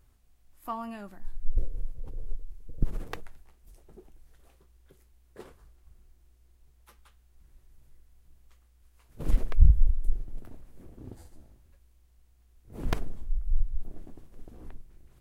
Person falling down onto a couch